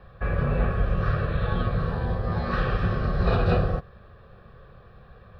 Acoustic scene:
elevator